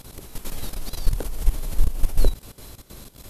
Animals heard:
Eurasian Skylark, Hawaii Amakihi